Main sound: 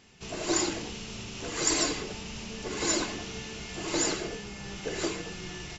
slide rail